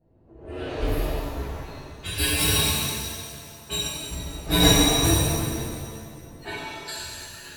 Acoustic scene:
kitchen